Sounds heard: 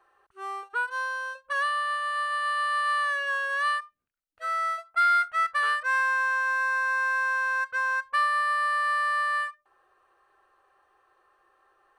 harmonica, musical instrument, music